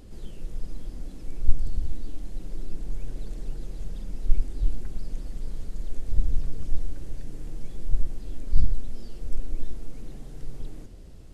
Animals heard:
Eurasian Skylark, Hawaii Amakihi